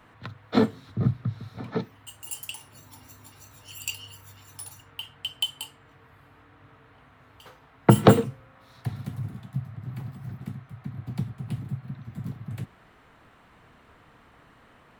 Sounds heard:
cutlery dishes, keyboard typing